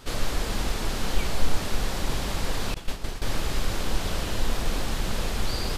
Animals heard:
Eastern Wood pewee, Red-eyed Vireo